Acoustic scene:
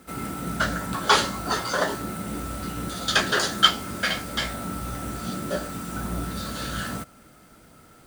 kitchen